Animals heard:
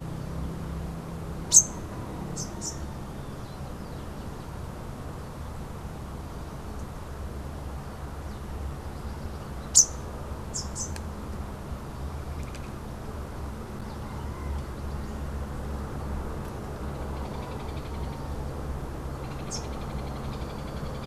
Hoffmann's Woodpecker, Rufous-capped Warbler